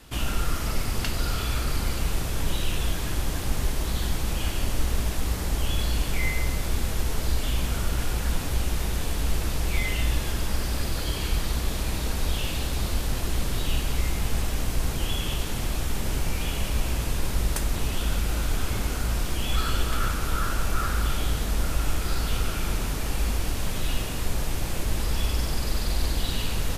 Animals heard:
American Crow, Ovenbird, Pine Warbler, Red-eyed Vireo, Veery